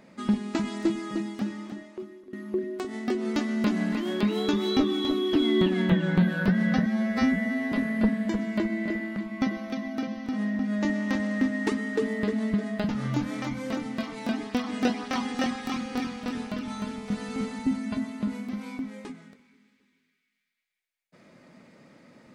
More output from yet another Analog Box circuit that, as far as I can figure, I created. Not quite as musical as you might prefer, because the delays don't seem to be timed with the pitch changes, but whatever... this still evokes a sort of mood for me. I can't quite place it, but it kind of takes me back to the early 1970's, reading "Saga UFO Report" and watching "In Search Of...", even though neither had music like this. So I just thought I should include this little snippet of output in case anyone else finds it fun. You're not likely to find it useful, IMHO. The reason I say "as far as I can figure" is that this circuit goes way back to my early days of messing around with Analog Box, and for all I know, I may have started with an existing bot and just changed it around, but when I went looking through the available jambots out there, I never noticed anything very much like this one. So I think I created it. Oh well. In any case, I did create this sound file.